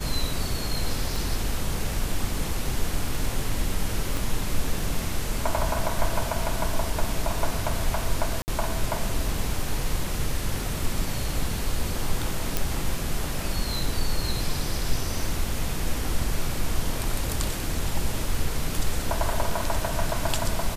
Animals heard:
Black-throated Blue Warbler, Yellow-bellied Sapsucker